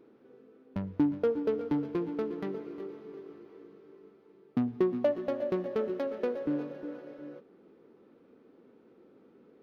A hookline I made with Alchemy 1.5 in Numerology